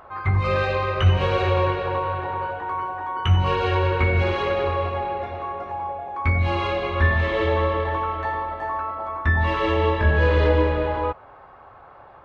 Halloween podcast 001 short loop 80 bpm
free, podcast, 80, halloween, 80bpm, loop, pumpkins, bpm, pumpkin